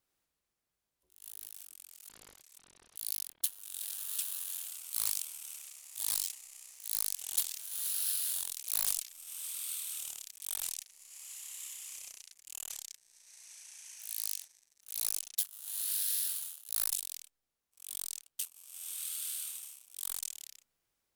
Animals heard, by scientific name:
Arcyptera fusca